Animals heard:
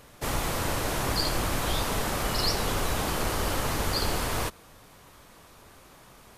Dusky Flycatcher